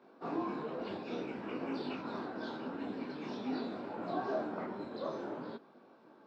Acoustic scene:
residential area